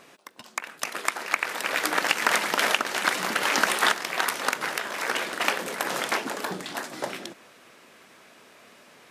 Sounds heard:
applause, human group actions